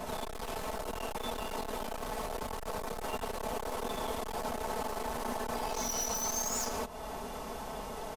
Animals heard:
Barred Owl, Blue Jay, Hermit Thrush